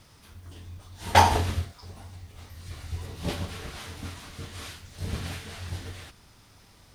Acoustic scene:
restroom